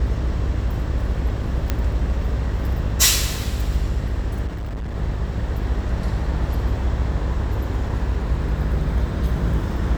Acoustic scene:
street